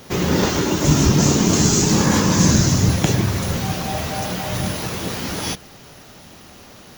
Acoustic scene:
elevator